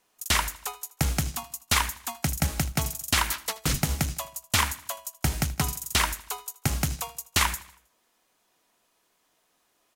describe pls
righteous rhombus loop
hip, funky, trap, beat, fusion, music, loop